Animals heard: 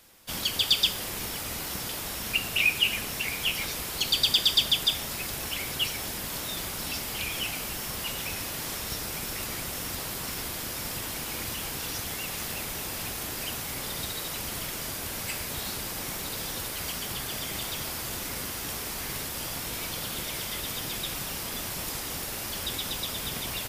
Common Bulbul, Mariqua Sunbird